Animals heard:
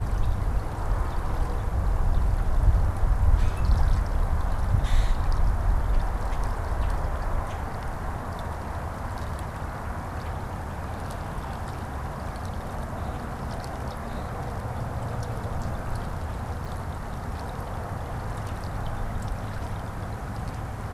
Common Grackle